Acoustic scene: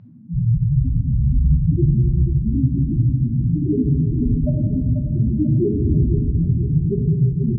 subway